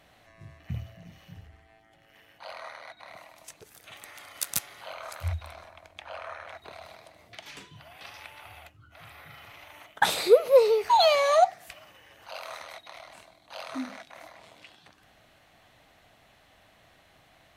02 Furreal Friends Cat
This is a recording of a Furreal Friends toy cat snoring. It was recorded at home using a Studio Projects C1.
cat, furreal-friends, toy